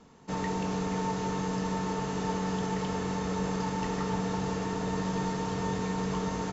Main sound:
pump